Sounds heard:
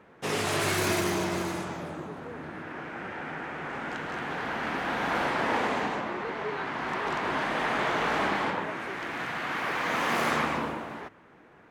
traffic noise and roadway noise, motor vehicle (road), vehicle